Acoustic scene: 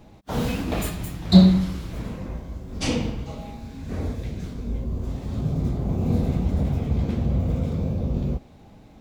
elevator